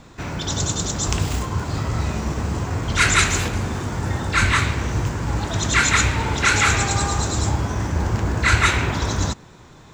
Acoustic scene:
park